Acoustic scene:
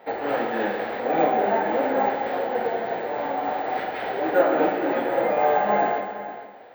cafe